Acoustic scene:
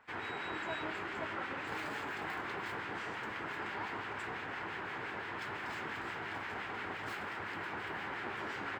subway station